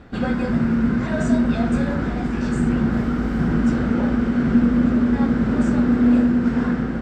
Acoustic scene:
subway